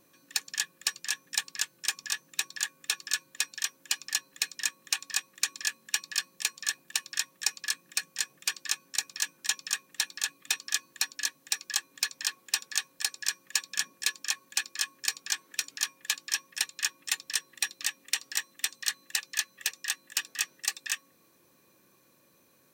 20090405.clock.mono.dry
clock ticking. Sennheiser MKH 60 into Shure FP24 preamp, Edirol R09 recorder
tic, machine, time, timer, clock, ticking, tac